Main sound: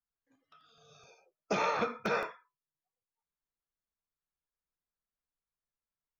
cough